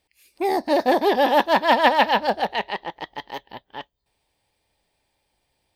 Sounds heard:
laughter, human voice